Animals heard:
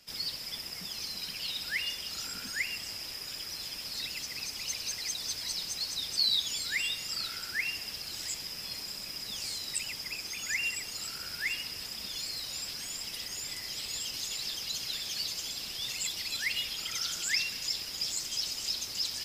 Slate-colored Boubou